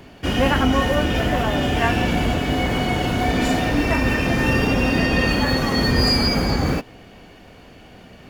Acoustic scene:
subway station